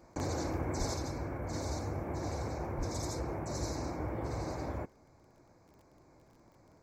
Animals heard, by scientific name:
Gymnotympana varicolor